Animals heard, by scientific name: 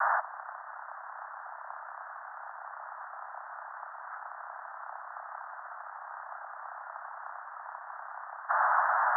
Synephippius obvius